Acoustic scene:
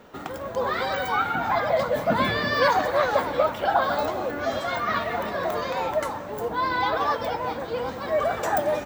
residential area